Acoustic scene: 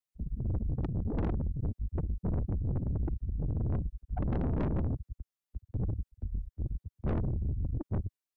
subway station